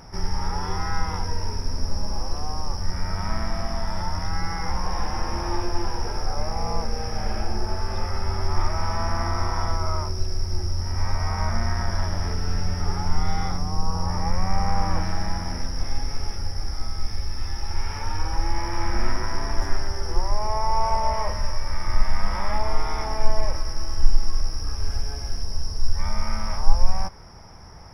Mournful cows mooing in the night. These are my neighbor's pasture-raised cattle and they have a pretty good life but about this time every year he has to wean the calves. He separates the calves from their mothers. They are on opposite sides of a fence. The fence is a single electric wire. The mothers and their calves are inches from each other but not in the same field. It makes me so sad to hear them in such distress but they seem to get over it in a few days.